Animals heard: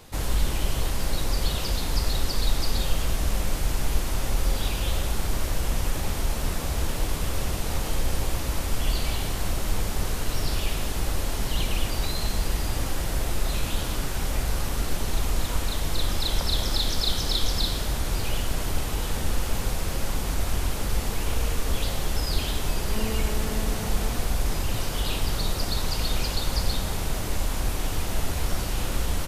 Ovenbird, Red-eyed Vireo